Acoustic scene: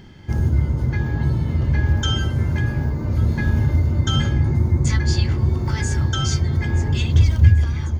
car